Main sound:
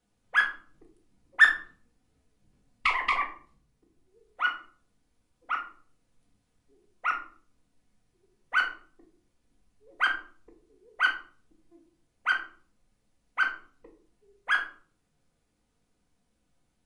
bird chirp